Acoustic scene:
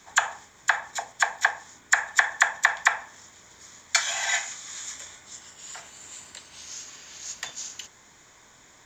kitchen